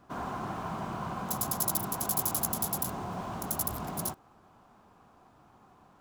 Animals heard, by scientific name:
Chorthippus corsicus